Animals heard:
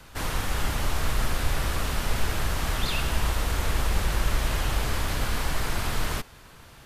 Red-eyed Vireo